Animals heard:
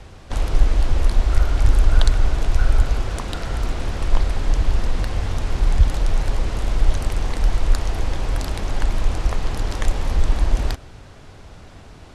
American Crow